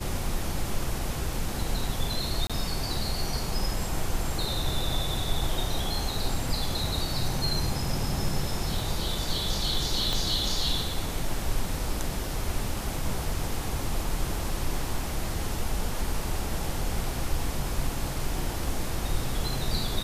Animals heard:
Ovenbird, Winter Wren